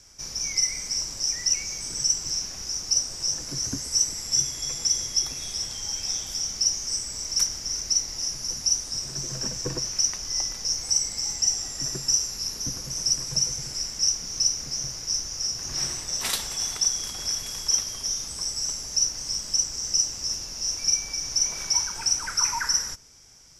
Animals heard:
Amazonian Grosbeak, Black-faced Antthrush, Cinnamon-throated Woodcreeper, Hauxwell's Thrush, Ringed Woodpecker, Ruddy Pigeon, Thrush-like Wren, unidentified bird